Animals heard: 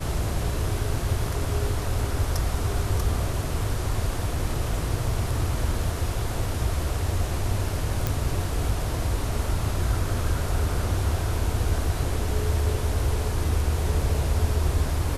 American Crow